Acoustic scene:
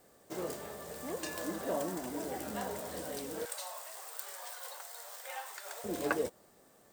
restaurant